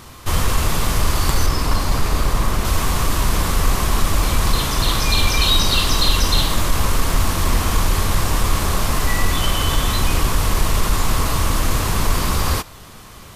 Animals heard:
Dark-eyed Junco, Hermit Thrush, Ovenbird